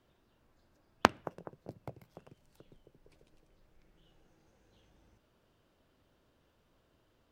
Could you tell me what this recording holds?
Rock falling on hard ground: The sound of a relatively small stone being dropped onto a hard brick surface, hard impact sound. This sound was recorded with a ZOOM H6 recorder and a RODE NTG-2 Shotgun mic. Post-processing was added in the form of a compressor in order to attenuate some of the sound's transients that caused clipping, while still keeping the rest of the sound's levels audible and vibrant. The sound was recorded on a sunny, relatively quiet day, by recording someone dropping a stone on a hard surface with a shotgun mic.
rock-falling-sounds, falling, rock-falling, stone-falling, stone-falling-sounds, hard-impact-sounds